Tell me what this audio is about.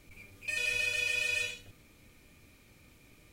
old cheap phone 901
One of those old style cheap electric home-phones ringing (brand was "Cresta"). It's a really old sample, maybe someday I will find back the old recording this came from, because for now I don't have it in raw format, only this MSADPCM version.
ring, cresta